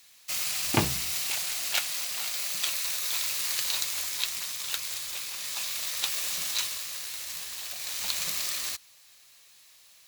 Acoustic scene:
kitchen